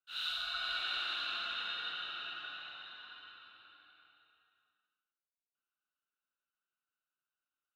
Ghost Scream
creepy, ghost